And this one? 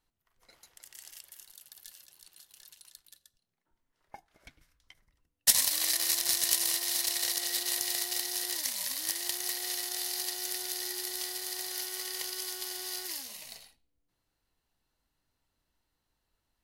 Coffee grinder
Filling a coffe grinder with coffee beans and grinding. Recorded with a Zoom H1.
beans, brewing, cafe, coffee, coffee-machine, espresso, grinder, grinding, italian, italy